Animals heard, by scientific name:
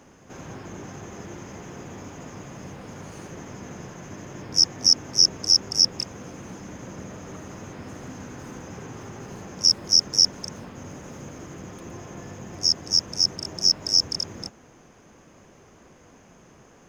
Eumodicogryllus bordigalensis